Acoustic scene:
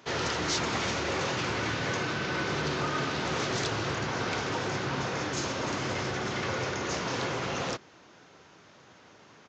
residential area